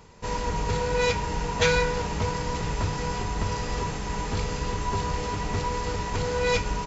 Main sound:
slide rail